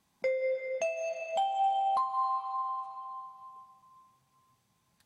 Tannoy chime 04
An imitation of a chime you might hear before an announcement is made.
announcement, melody